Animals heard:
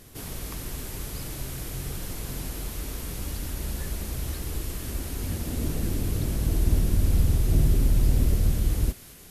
Hawaii Amakihi